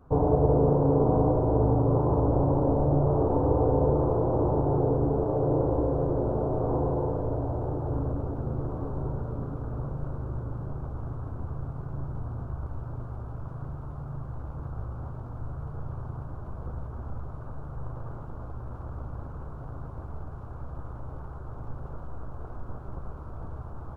cymbal lo01
A few very strange tracks, from a down-pitched cymbal.
horror, noise, strange, processed, ambience, scream, cymbal, low